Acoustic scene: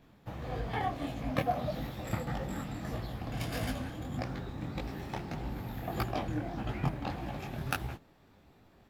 park